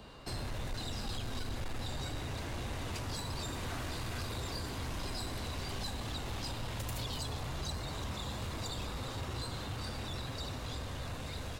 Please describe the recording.
I only just caught this. The sound of a freight train passing through Port Augusta - South Australia,. And then it is gone.
Recorded onto a Zoom f4 with two sennheiser mics arranged in an MS setup.